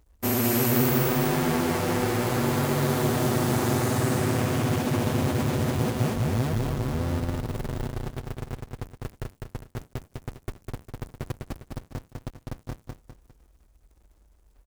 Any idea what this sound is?
VCS3 Sound 11
Sounds made with the legendary VCS3 synthesizer in the Lindblad Studio at Gothenborg Academy of Music and Drama, 2011.12.09
A sound with a screaming, alarm-like character.